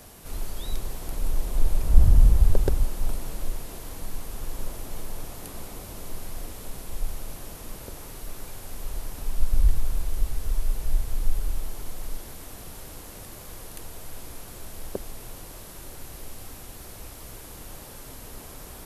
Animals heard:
Hawaii Amakihi